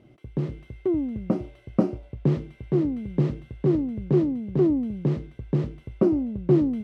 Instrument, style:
drum kit, punk